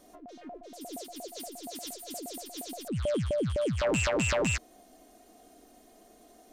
Alien Message Received
When I was alone in my room late at night I received this message on my laptop...